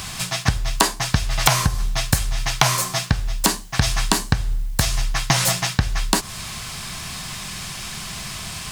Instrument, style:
drum kit, rock